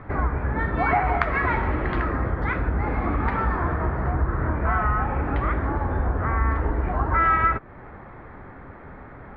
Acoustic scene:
park